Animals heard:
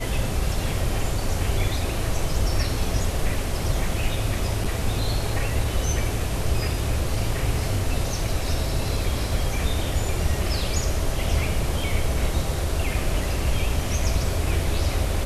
Gray Catbird